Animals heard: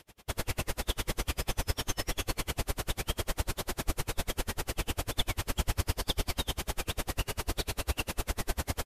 Black-headed Grosbeak, Hermit Warbler